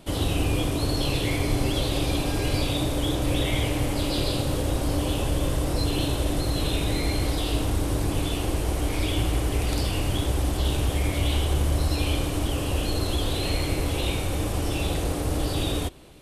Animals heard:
Eastern Wood-Pewee, Red-eyed Vireo